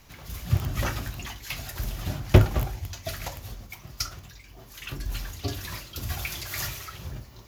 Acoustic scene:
kitchen